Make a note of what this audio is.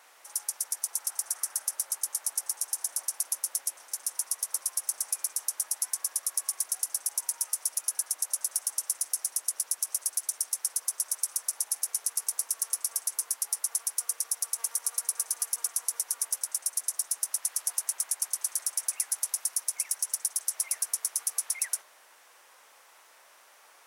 warrnambool sprinkler insect
field recording EQed of native cicadas in the and dunes near warnambool in victoria 2014 ambience soundscape